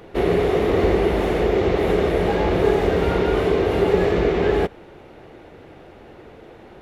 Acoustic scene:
subway